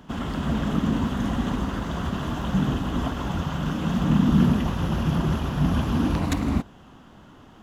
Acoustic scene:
park